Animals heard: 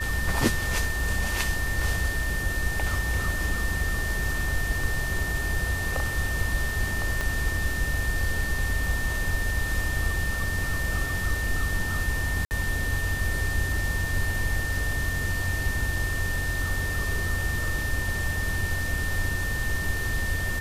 American Crow